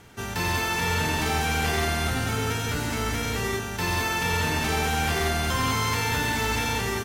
Press Start (1)
title, select, game, 8bit, computer, screen, start, retro, chiptune, videogame, beep, arcade